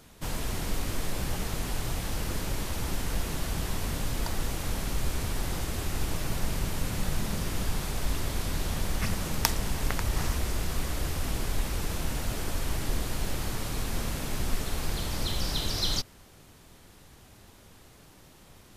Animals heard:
Ovenbird